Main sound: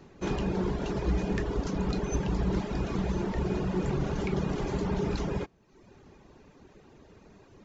pump